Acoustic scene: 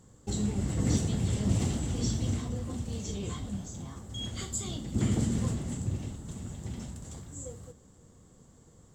bus